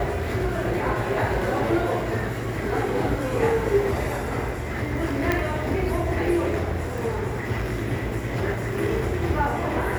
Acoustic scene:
crowded indoor